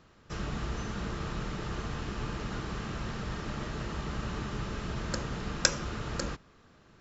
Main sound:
valve